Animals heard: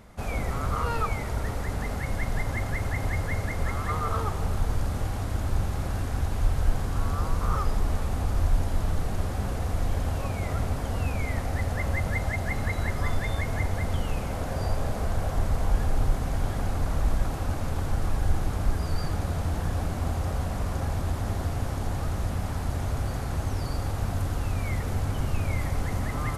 Black-capped Chickadee, Canada Goose, Northern Cardinal, Red-winged Blackbird